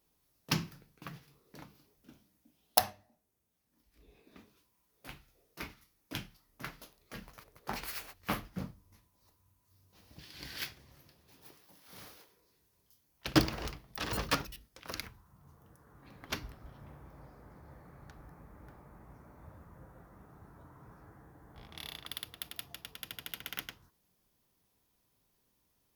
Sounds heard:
footsteps, light switch, window open close